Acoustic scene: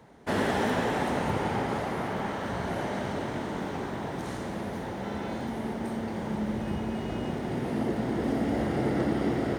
street